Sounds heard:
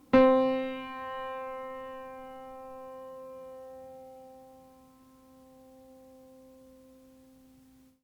piano, keyboard (musical), musical instrument, music